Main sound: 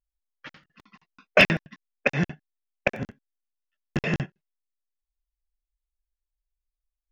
cough